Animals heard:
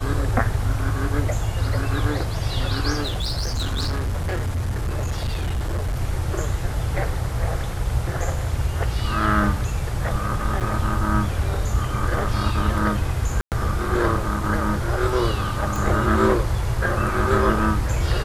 Common Yellowthroat, Gray Catbird, unidentified bird